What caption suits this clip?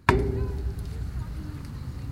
Metal coated tree with mallet and stick samples, recorded from physical portable recorder
The meadow, San Francisco 2020
metal metallic resonant percussive hit percussion drum tree field-recording industrial impact high-quality city